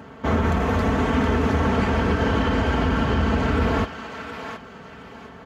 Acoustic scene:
street